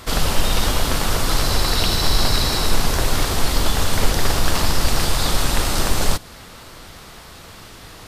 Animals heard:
Pine Warbler